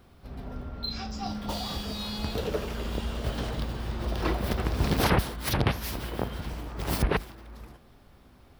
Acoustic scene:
bus